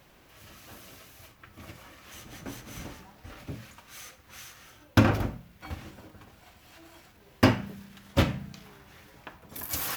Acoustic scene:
kitchen